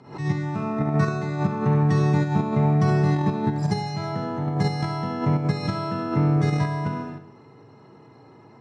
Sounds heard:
acoustic guitar, guitar, plucked string instrument, musical instrument, music